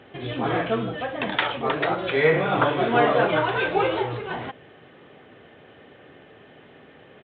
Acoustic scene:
crowded indoor